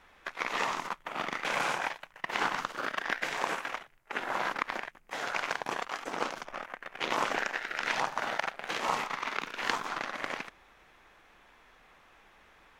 Walking On Frozen Snow, Handheld Mic
A stereo field-recording of footsteps on frozen snow (followed by mic) . Rode NT-4 > FEL battery pre-amp > Zoom H2 line in.
snow, stereo, field-recording, footsteps, xy, walking, handheld-mic, ice